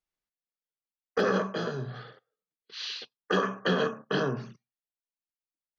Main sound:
throat clearing